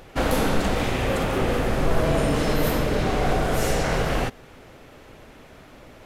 Grand Central Station, New York